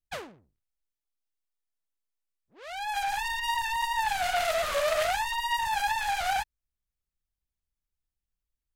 Just the output from an analog box circuit I played with for only half an hour or so to try to get the overall feeling of how it sounds when the dentist is drilling into your head. This one had a few more minutes of tweaking to the circuit, versus DentalDrill (the first uploaded variant). The grinding component is modulated by the depth of the tone dips, making it sound just a wee bit more like the real thing. NOT A REAL RECORDING. Why? Well, it was based on a discussion on the forum where no one seemed to be suggesting anything that filled the void.